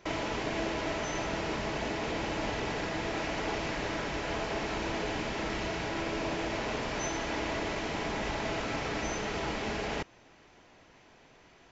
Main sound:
fan